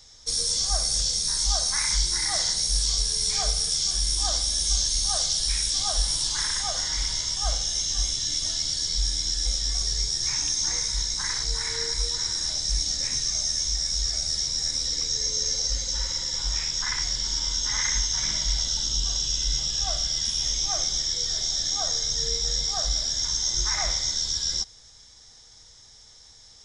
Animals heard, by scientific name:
Boana albopunctata, Physalaemus cuvieri, Pithecopus azureus